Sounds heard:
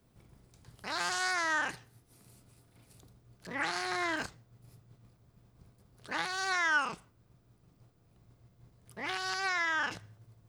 meow, cat, domestic animals and pets, animal